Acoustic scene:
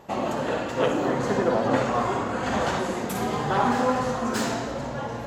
cafe